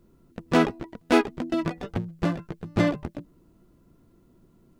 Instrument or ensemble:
acoustic guitar